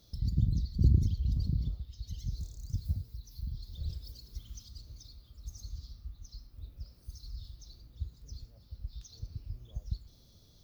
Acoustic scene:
park